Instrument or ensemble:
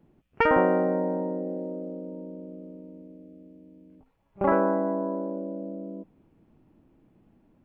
electric guitar